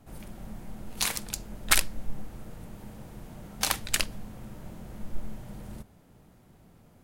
Paper Movement and Crumble
Paper, Movement, Crumble